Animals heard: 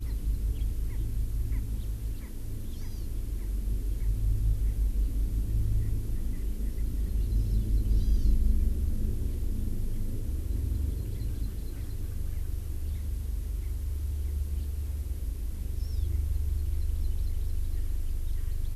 Erckel's Francolin, Hawaii Amakihi, House Finch